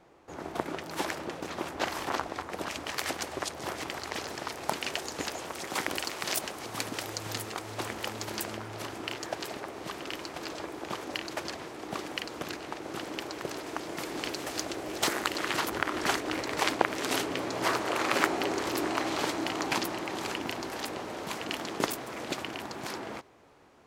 Walking1 gravel
A recording of a walk on a gravel path at the old soccer field in Golden Gate Park Ca. USA.
Thanks to all who enjoy and or use this recording. jcg
ambient, crunch, feet, field-recording, foley, foot, foot-steps, footstep, footsteps, gravel, sound-effects, step, steps, walk, walking